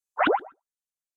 Beep / "ploop" created in Logic Pro